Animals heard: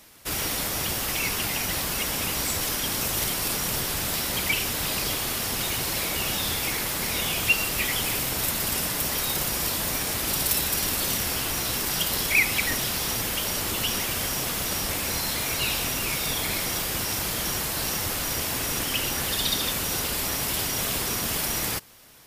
Common Bulbul